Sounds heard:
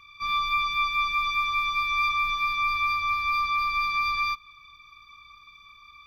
wind instrument and woodwind instrument, musical instrument, music